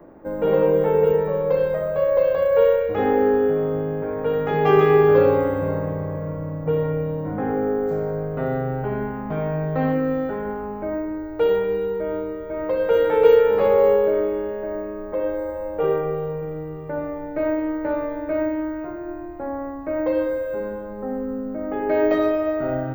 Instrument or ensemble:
solo piano